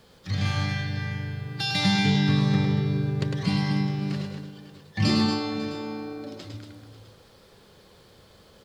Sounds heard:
acoustic guitar, guitar, plucked string instrument, musical instrument, music